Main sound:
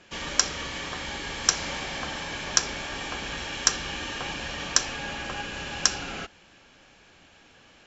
valve